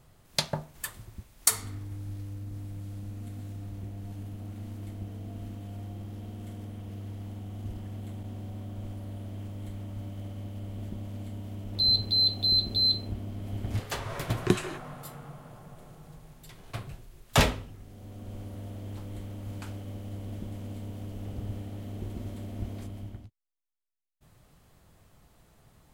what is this
KitchenEquipment WorkingOven Stereo 16bit
messing with the oven
16, bit